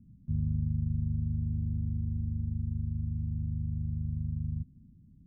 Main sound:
guitar